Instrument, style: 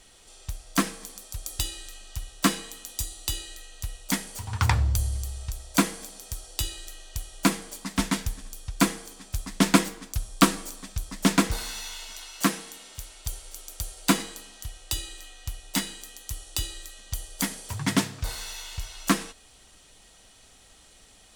drum kit, blues